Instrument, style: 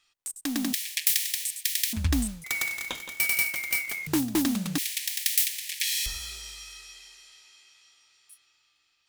drum kit, hiphop